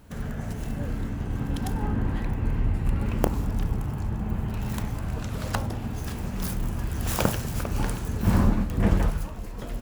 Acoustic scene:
bus